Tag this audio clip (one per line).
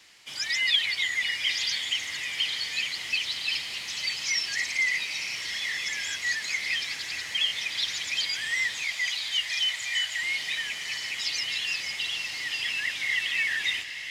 dawn
owl